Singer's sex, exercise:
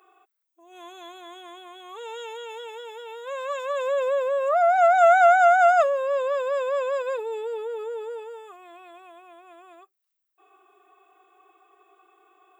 female, arpeggios